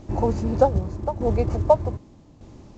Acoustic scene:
car